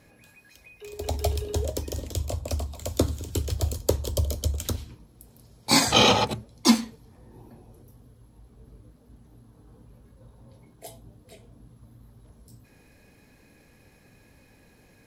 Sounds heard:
keyboard typing, phone ringing